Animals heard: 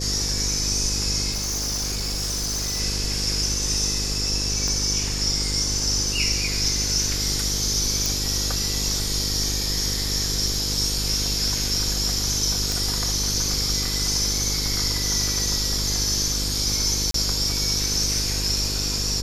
Black-faced Antthrush, Buff-breasted Wren, Buff-throated Woodcreeper, Hauxwell's Thrush, unidentified bird